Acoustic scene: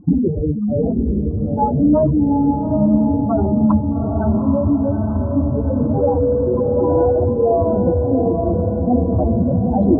crowded indoor